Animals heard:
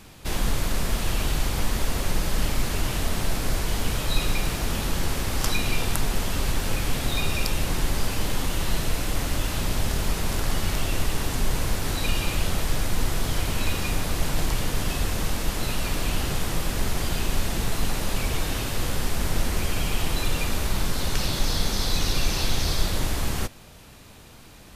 Blue Jay, Ovenbird, Red-eyed Vireo